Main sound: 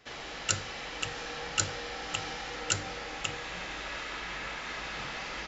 valve